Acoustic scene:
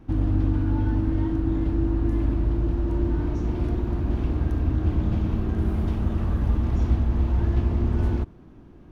bus